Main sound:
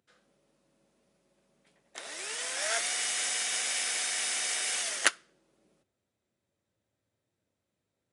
power drill